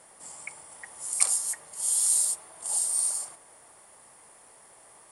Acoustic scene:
car